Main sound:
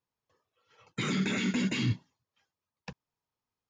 throat clearing